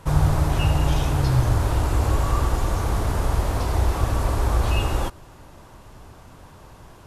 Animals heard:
Common Grackle, unidentified bird